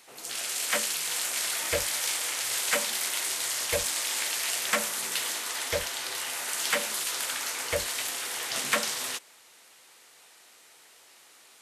A loop of a grandfather clock with the sound of a shower in the background